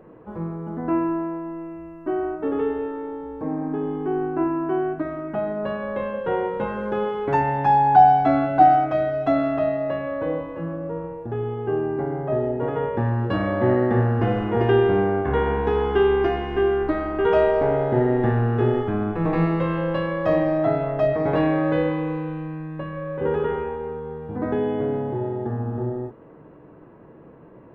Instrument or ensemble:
solo piano